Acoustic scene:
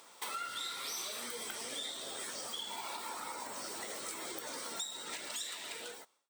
residential area